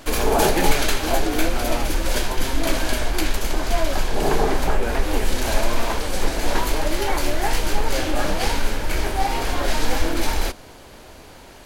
restaurant airport
people, restaurant, talking